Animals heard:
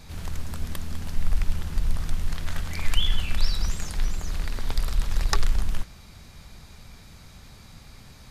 Ovenbird, Swainson's Thrush